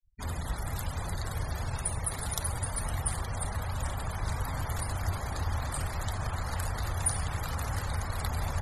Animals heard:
unidentified bird